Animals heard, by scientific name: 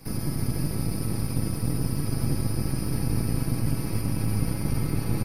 Neocicada hieroglyphica